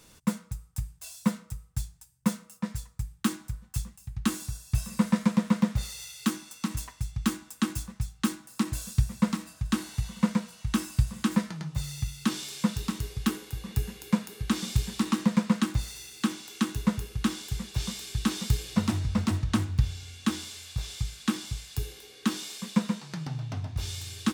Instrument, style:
drum kit, rock